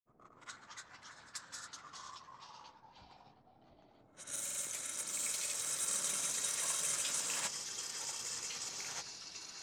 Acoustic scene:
restroom